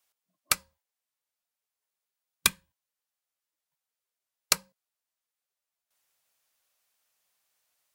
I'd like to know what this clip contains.
BEDSIDE LAMP SWITCH
A bedside lamp being swiched on and off.